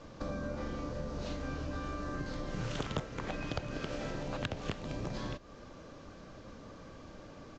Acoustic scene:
elevator